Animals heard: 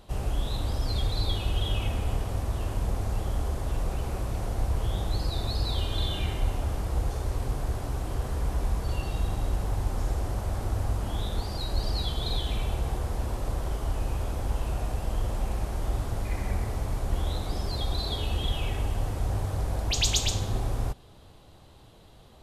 Veery, Wood Thrush